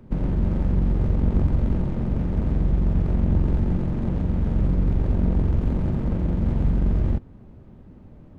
Synthetic noise loop that is somewhat reminiscent of a bunch of WWII era bombers, or something similar. I don't know what it should be called or how to describe it. But it is a seamless loop, if I remember correctly. I created this in Cool Edit Pro a long time ago.
engine, noise, bomber, background, loop, rumble, ambient